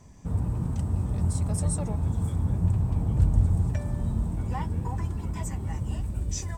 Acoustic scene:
car